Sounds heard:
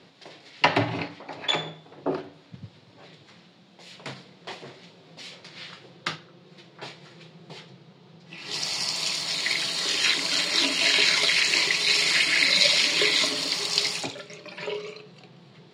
door open close, footsteps, light switch, running water